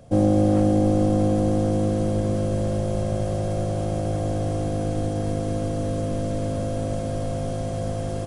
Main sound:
piano